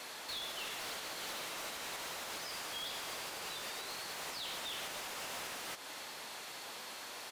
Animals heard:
Blue-headed Vireo, Dark-eyed Junco, Eastern Wood pewee